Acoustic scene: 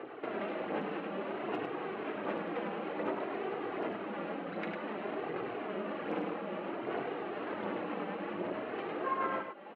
subway